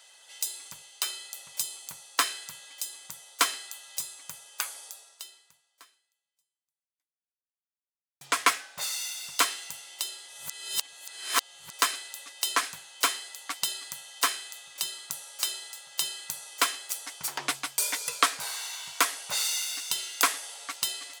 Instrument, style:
drum kit, funk